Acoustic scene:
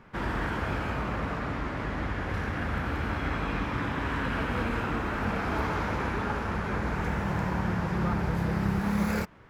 street